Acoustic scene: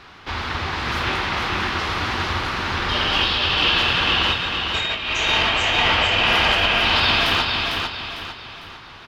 subway station